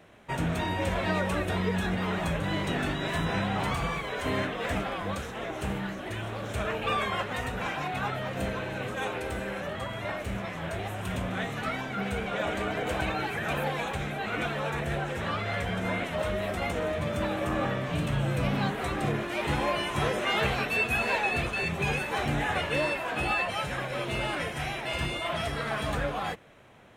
Block Party Binaural
Recording of a block party in New Orleans on Bastille Day 2017. There's a large crowd and a band playing to the left.
band, chatter, outdoor, people